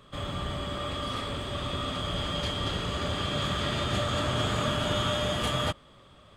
Just a tram passing by.